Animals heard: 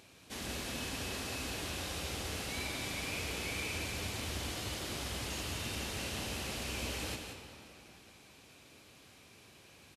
Tufted Titmouse